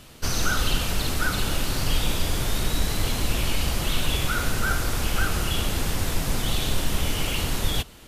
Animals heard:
American Crow, Black-throated Blue Warbler, Eastern Wood pewee, Ovenbird, Red-eyed Vireo